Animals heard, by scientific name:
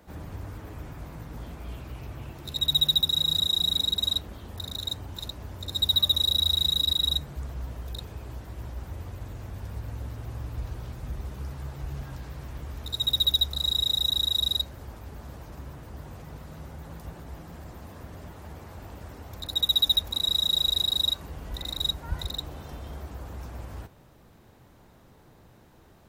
Teleogryllus commodus